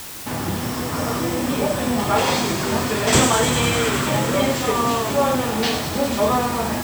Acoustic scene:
cafe